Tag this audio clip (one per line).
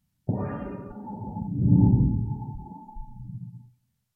tin
plate